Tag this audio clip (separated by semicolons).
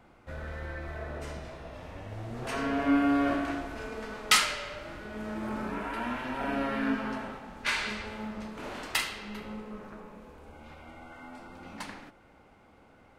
2020; Cows; Farm; Jylland; Metalic; Stable